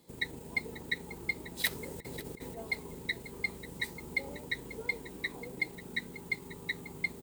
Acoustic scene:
car